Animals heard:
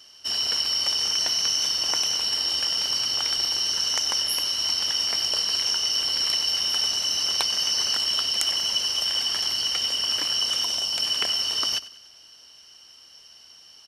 White-eared Ground-Sparrow